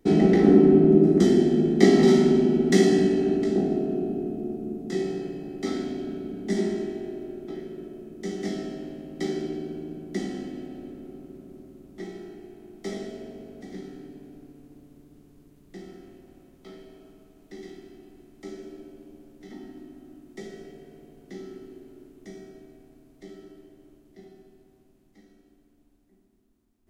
Spring Drum (2)
spring striking metal
drumhead, spring, spring-drum